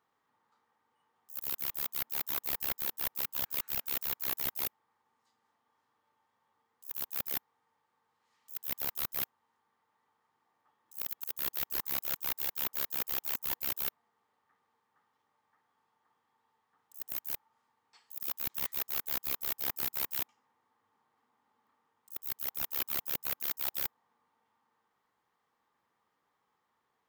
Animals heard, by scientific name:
Bicolorana bicolor